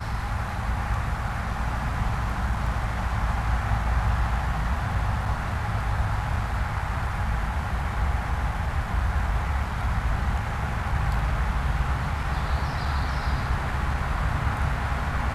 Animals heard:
Common Yellowthroat